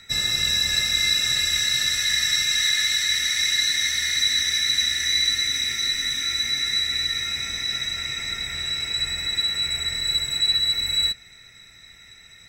pauled bridge Horror Texture
Pauled a metal sound and created a long dark texture
Ambiance, creepy, haunted, horror, metal, pauled, sinister, spooky, suspense, terror, texture, thrill